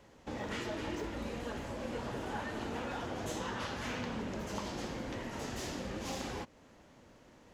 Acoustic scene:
crowded indoor